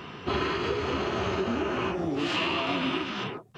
Monster wheezing 3
A monster wheezing.
Source material recorded with either a RØDE Nt-2A or AKG D5S.